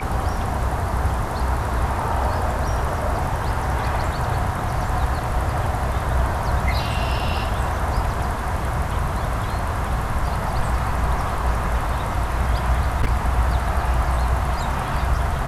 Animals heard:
American Goldfinch, Red-winged Blackbird